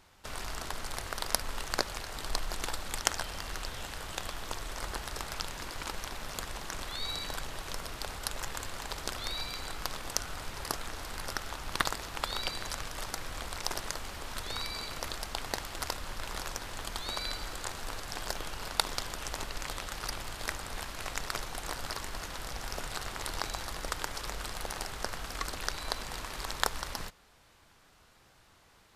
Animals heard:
Hermit Thrush